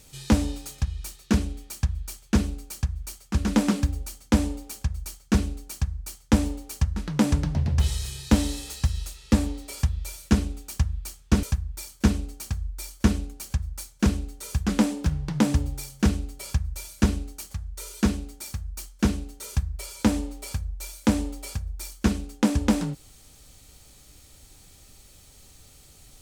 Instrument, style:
drum kit, dance